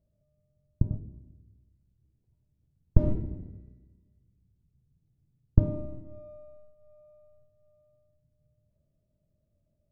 Heavy Steel Pipe 01 Under Water
The file name itself is labeled with the preset I used.
Original Clip > Trash 2.
cinematic, clang, distortion, drop, hit, horror, impact, industrial, metal, metal-pipe, percussion, resonance, ringing, scary, sci-fi, smash, steel, steel-pipe